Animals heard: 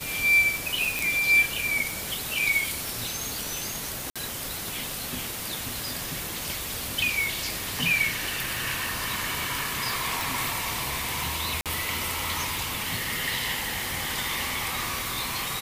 Spotted Morning-Thrush, Sulphur-breasted Bushshrike